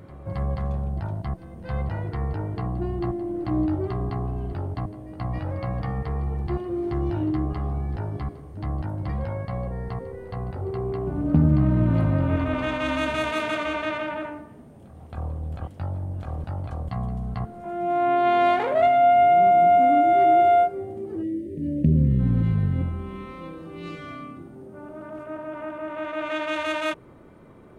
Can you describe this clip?
Jazz Improvisation
Fusion, Indie, Jazz